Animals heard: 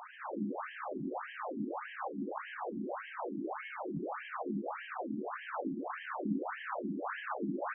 Hermit Thrush, Ovenbird